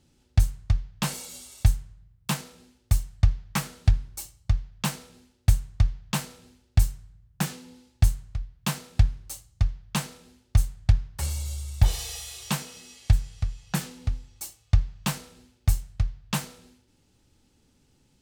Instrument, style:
drum kit, rock